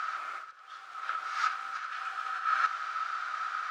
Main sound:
mosquito